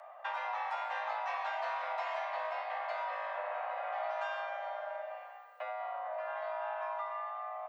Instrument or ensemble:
solo piano